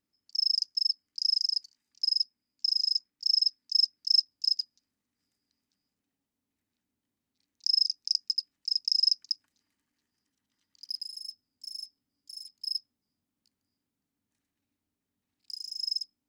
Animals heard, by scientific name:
Gryllus bimaculatus